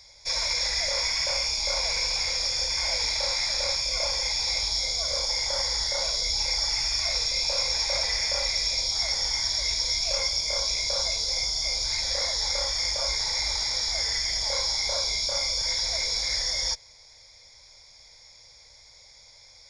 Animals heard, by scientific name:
Boana albopunctata, Boana lundii, Physalaemus cuvieri